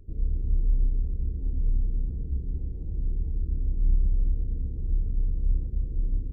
spaceship engineroom 1
Sound atmosphere of spaceship engineroom.